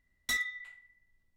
Stone Pale Ale Bottle Clank
Two Stone Pale Ales being clanked together.
Beer-Bottle, Bottle-Clank, Clank, Ting